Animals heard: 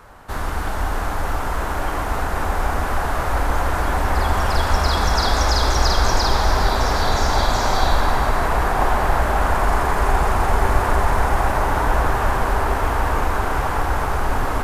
Ovenbird, Red Squirrel